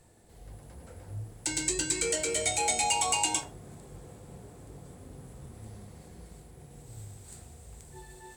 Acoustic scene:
elevator